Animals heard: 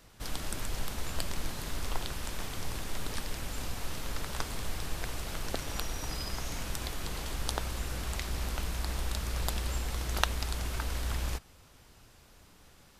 Black-throated Green Warbler